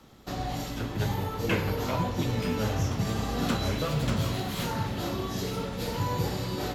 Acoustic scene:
crowded indoor